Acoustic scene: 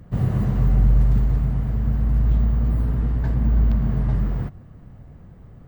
bus